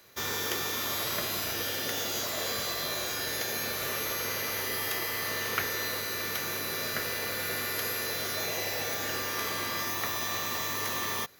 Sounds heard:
footsteps, vacuum cleaner